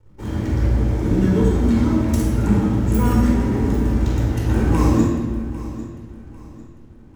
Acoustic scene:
crowded indoor